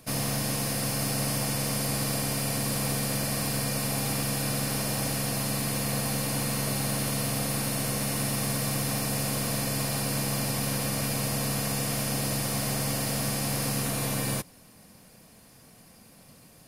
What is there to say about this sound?
washing machine (laundry machine) centrifugation
Stereo recording of a Siemens Clothes washer doing it's centrifugation.
Washing, laundry, machine, washer, centrifugation, clothes